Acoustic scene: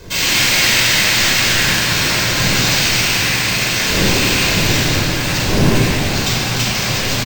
restroom